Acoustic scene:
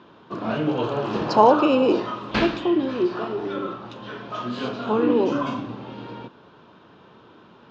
restaurant